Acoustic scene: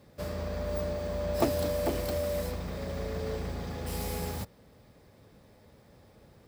car